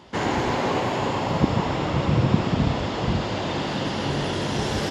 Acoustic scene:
street